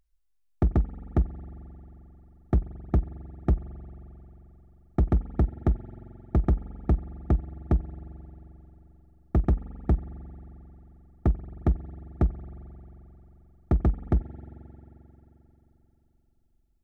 Trap Kick, 110 BPM
Kick, Trap, Hard